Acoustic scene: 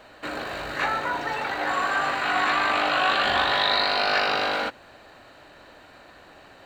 cafe